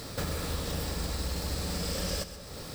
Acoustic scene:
car